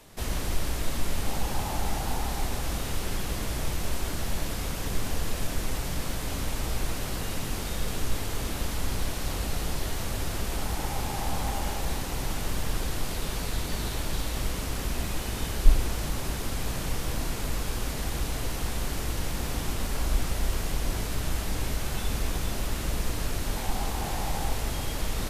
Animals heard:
Hairy Woodpecker, Hermit Thrush, Ovenbird